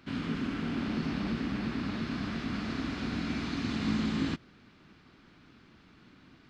Noise installation @ “Shakhta”
The project takes the form of an amplified live stream of the sound of a motorway.
The purpose is to hear unnatural sound within an existing natural environment,
creating interesting and unusual details of frequencies while watching object (motorway). Tbilisi, Georgia Tascam DR-40x